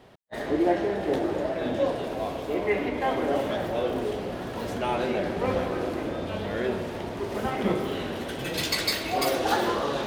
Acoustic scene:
crowded indoor